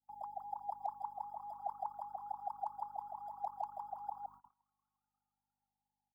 nice ovni
It's an all synthetized sound created on audacity.I wanted to recreat the sound of an ovni, but not one that makes people scared : like there is only one alien in this OVNI but it seems pretty nice.
I started by created a new audiotrack, then I generated Chirps and keeping the default values. Then I duplicated the track and made a stereo track of both.
I add WahWah effect on the track, changing and modulate the different default values (for example, highest dept and a lot of resonance).
After, I add phaser affect on the whole track to make the sound a little bit more spacial. Then I normalized the track.
Last, I raised the speed twice by 2.
Then I Saved and export my sound.
D'après moi c'est un son répété formant un groupe tonique, au timbre harmonique acide,au grain lisse et dynamique.
ovni, alien, ufo, spaceship, sci-fi, space